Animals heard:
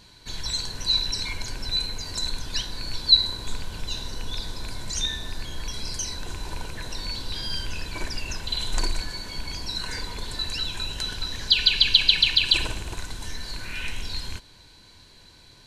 Apapane, Hawaii Creeper, Iiwi, Omao, Warbling White-eye